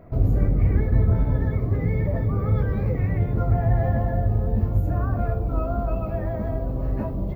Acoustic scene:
car